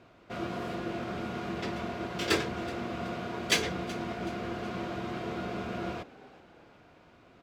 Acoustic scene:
kitchen